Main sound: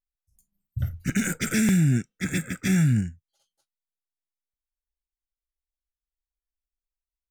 throat clearing